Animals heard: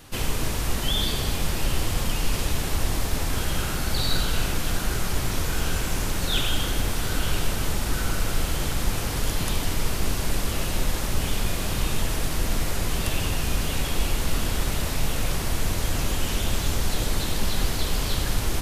American Crow, Blue-headed Vireo, Ovenbird